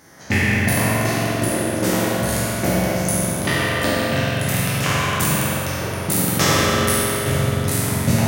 Various running steps - wood, concrete, carpet